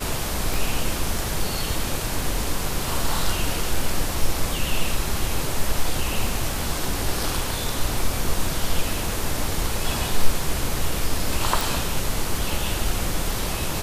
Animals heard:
Red-eyed Vireo